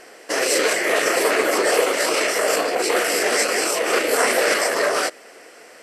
Broken Computer\ Voices\ Ambient Alien Atmosphere
Cool creepy sound effect for a game. I also added a few distortion effects.
AlienAtmosphere, BrokenComputer, ErieVoices